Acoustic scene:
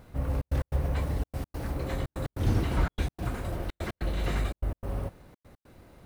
bus